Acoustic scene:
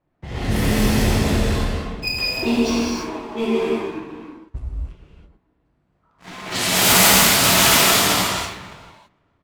elevator